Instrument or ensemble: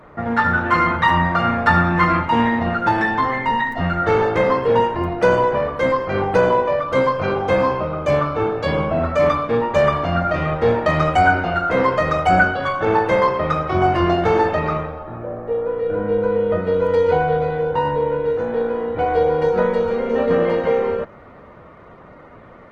solo piano